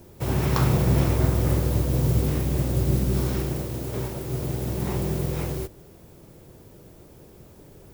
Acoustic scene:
elevator